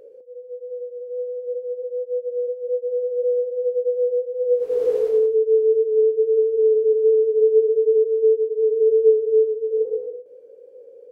RAMASSAMY ASHOK alarmingly atmosphere
It's a alarmingly atmosphere. It's Normalized, with fade in, fade out, paulStretch effect.
sci-fi, ambience, alarmingly